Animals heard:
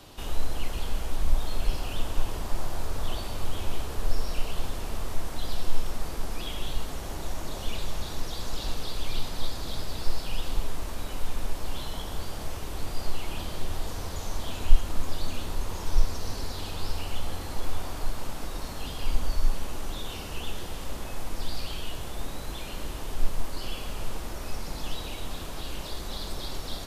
Black-and-white Warbler, Chestnut-sided Warbler, Eastern Wood pewee, Ovenbird, Red-eyed Vireo, Winter Wren